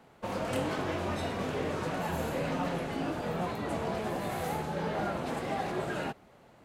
160716 HSN spanish plaza
Spanish Puerto Cudillero on a Saturday evening. People talking vividly. A car passes by.
voices, Asturias, Spain, field-recording, crowd, harbor, street, people